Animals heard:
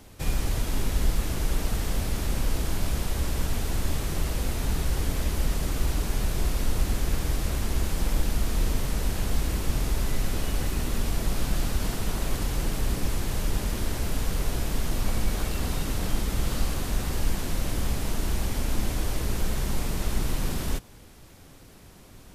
Hermit Thrush